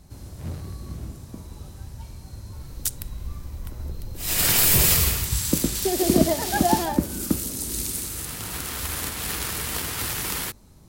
July 4th, sparklers, kids, fireworks
kids, sparklers, july-4